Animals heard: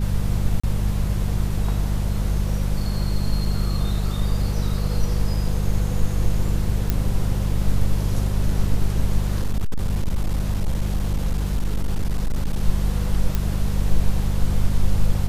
Winter Wren